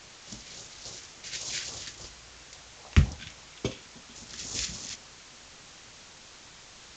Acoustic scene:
kitchen